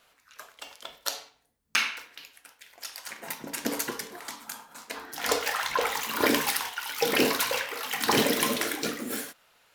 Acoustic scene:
restroom